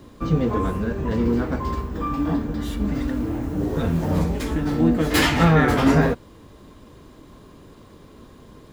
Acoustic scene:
restaurant